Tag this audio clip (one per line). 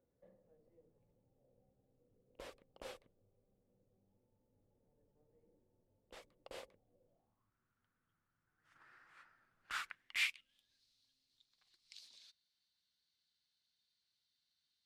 espirrar
perfume
sprey